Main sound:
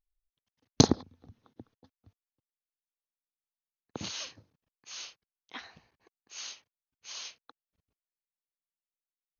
sniff